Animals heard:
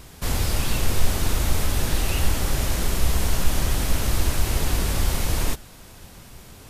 Red-eyed Vireo